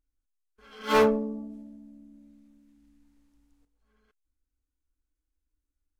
The jouhikko is a traditional, 2 or 3 stringed bowed lyre, from Finland and Karelia.